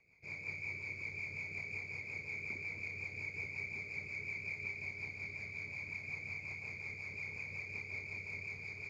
CFv1 track21
The crickets you can not miss-- but if you listen carefully, you will hear Fin whales blowing in the background.
crickets, whales, baja-california-sur, bahia-san-nicolas